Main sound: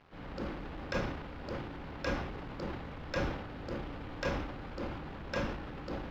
valve